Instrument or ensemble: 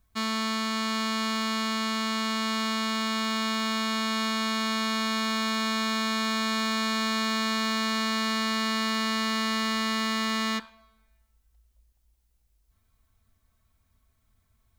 accordion